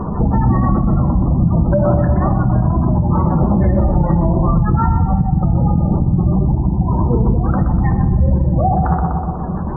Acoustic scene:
park